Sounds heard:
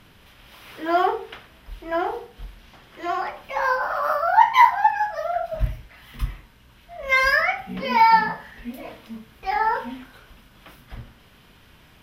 child speech and kid speaking, crying and sobbing, human voice, speech